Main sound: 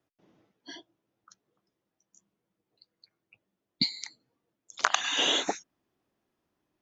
cough